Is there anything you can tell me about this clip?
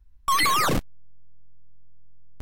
This was generated with the SFXR program. Here for project developing pleasure.
Retro, bit